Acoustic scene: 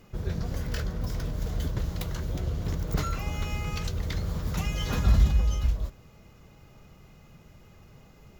bus